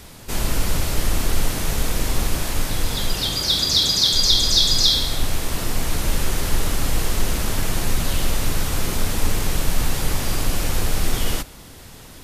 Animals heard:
Blue-headed Vireo, Ovenbird